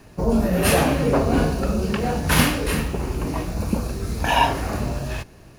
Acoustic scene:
restaurant